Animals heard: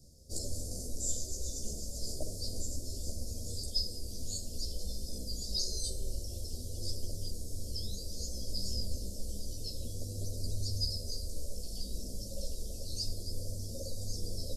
Apapane, Hawaii Amakihi, Iiwi, Omao, Red-billed Leiothrix